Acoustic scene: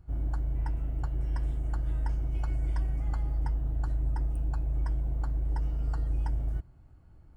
car